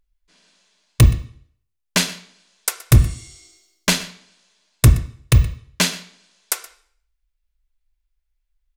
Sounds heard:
drum kit, percussion, musical instrument, music